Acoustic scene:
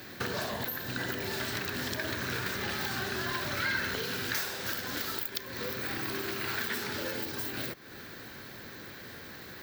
crowded indoor